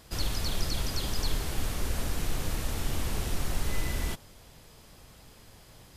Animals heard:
Hermit Thrush, Ovenbird